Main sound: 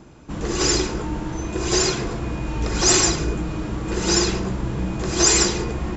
slide rail